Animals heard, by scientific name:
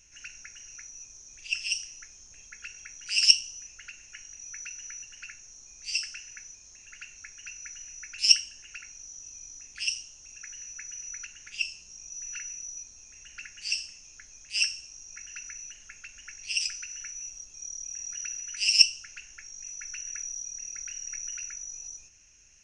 Dendropsophus minutus, Leptodactylus podicipinus